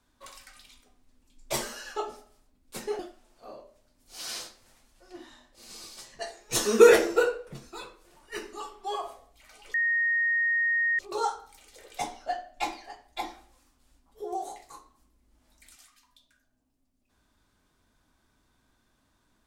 Woman vomiting into toilet
Professional actress "throwing up" into toilet
nausea, throwing, up, vomit